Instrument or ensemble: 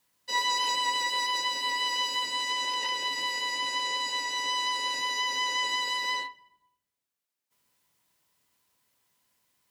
violin